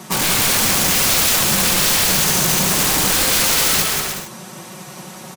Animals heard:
Hadada Ibis